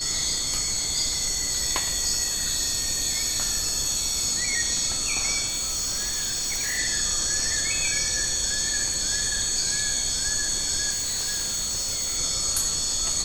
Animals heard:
Black-billed Thrush, Buckley's Forest-Falcon, Long-billed Woodcreeper, Rufous-fronted Antthrush